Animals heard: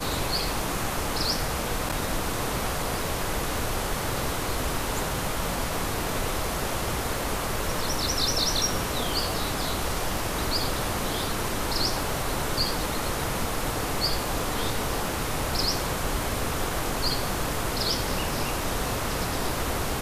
Dusky Flycatcher, Fox Sparrow, MacGillivray's Warbler